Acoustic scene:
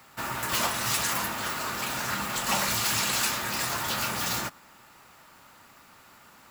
restroom